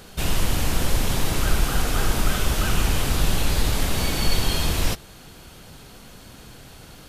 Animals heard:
American Crow, Black-throated Green Warbler, Hermit Thrush, Red-eyed Vireo